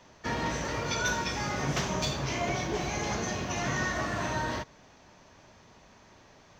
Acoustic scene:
crowded indoor